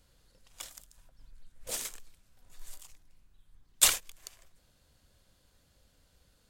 working with a shovel
shovel, panska, garden